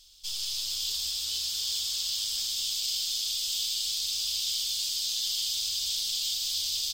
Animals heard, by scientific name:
Psaltoda plaga